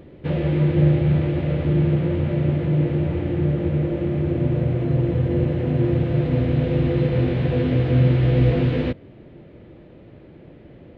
Creepy Horror Ambient - Truth
Some synth action
ambiant, ambient, creepy, film, free, high, horror, movie, quality, scary, suspense